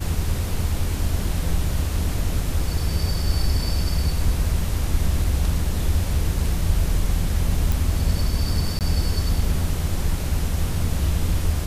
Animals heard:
Dark-eyed Junco